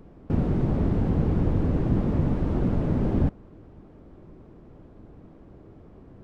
A flight noise generated from white noise.